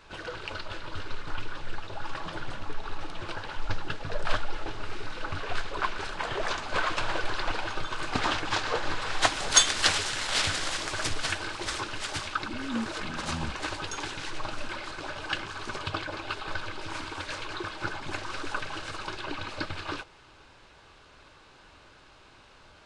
A brook in a forest in Stowe, Vermont, recorded in mid October with a Marantz PMD661 using an Audio-Technica BP4025 stereo microphone. My footsteps are audible towards the middle of the recording.